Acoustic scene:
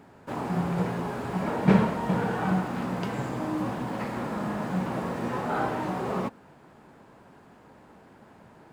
cafe